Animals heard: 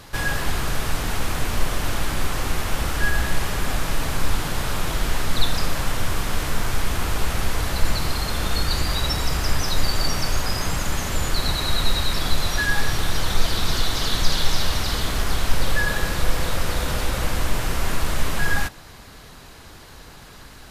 Blue Jay, Ovenbird, Winter Wren